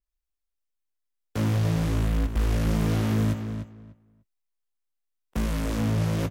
HUGE BASS
edm, LFO, Dub, free-bass, dubstep, low, Wobbles, effect, wobble, sub, bass